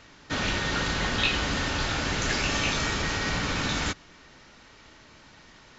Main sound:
pump